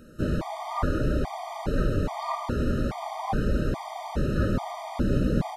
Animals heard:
Canada Goose